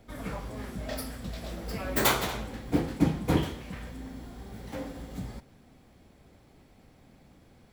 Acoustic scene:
cafe